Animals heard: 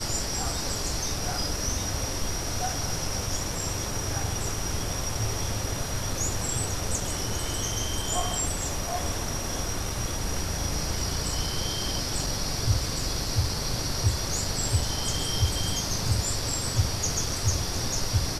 Andean Emerald